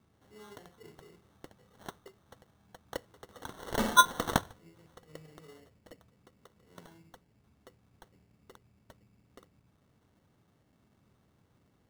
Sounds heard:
clock, mechanisms